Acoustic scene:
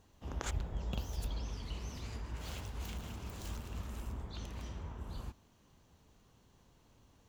park